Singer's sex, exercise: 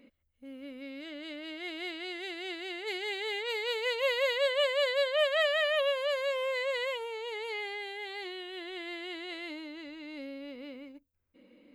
female, scales